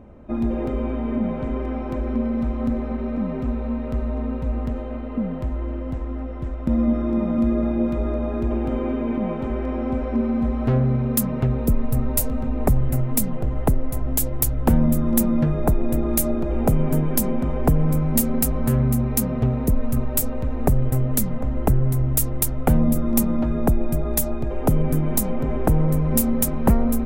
Background e-music fragment.
minimal e-music.